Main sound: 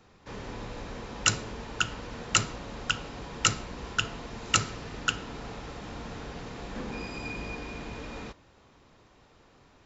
valve